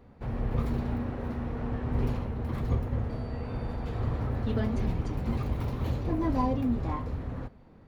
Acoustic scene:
bus